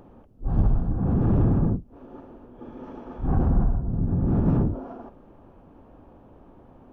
Horror Atmosphere2
Some good old fashioned horror ambience. Made using Mixcraft 9.
loop, Horror, Ambience, digital